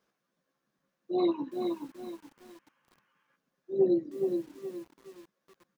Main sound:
sigh